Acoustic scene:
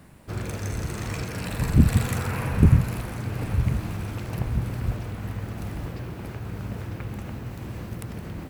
residential area